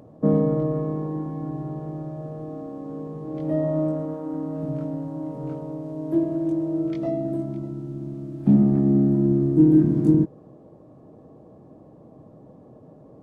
Dark Night - Piano Sad Mood Drama Slow Chill Thriller Cinematic Experimental Modern Atmo Music Surround
Thriller, Drama, Film, Surround, Keys, Experimental, Movie, Atmosphere, Mood, Night, Modern, Chill, Slow, Cinematic, Piano, Horror, Sad, Music, Dark, Ambient, Atmo, Ambience